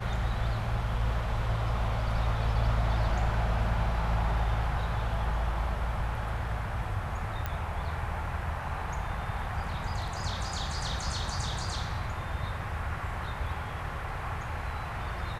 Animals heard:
Black-capped Chickadee, Common Yellowthroat, Northern Cardinal, Ovenbird, Purple Finch